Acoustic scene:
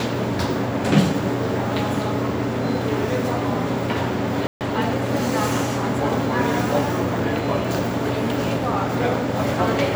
subway station